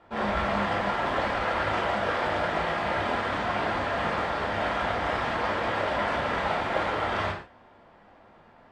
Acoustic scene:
park